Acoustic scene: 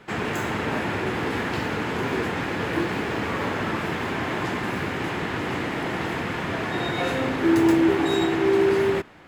subway station